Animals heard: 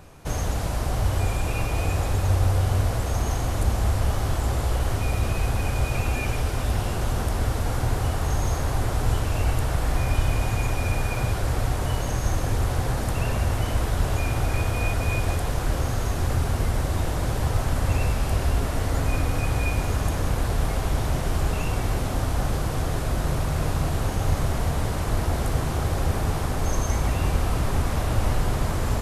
Black-capped Chickadee, Tufted Titmouse